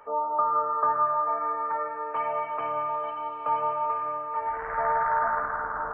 Indian Chant
FX, Universe, confused, Efx, discovery, Sound, aggressive, chaotic, Soundtrack, bright, Strange, dark, Transformational, calm